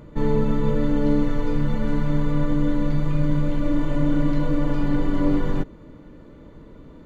AMBIENT LIVE PLAY
ambient, pad, soundscape